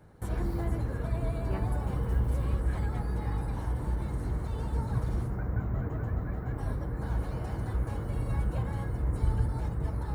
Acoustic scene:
car